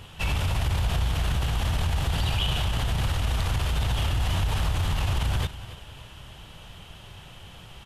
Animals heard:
Red-eyed Vireo